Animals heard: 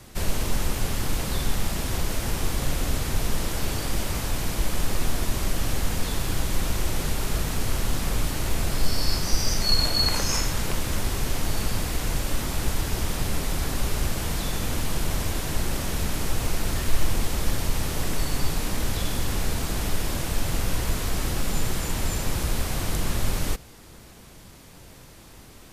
Black-throated Green Warbler, Golden-crowned Kinglet